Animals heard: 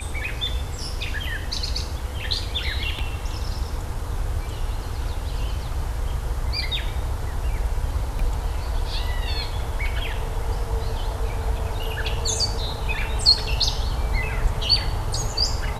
Common Yellowthroat, Eastern Towhee, Gray Catbird